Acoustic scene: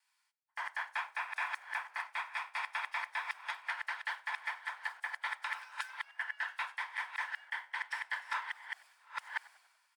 kitchen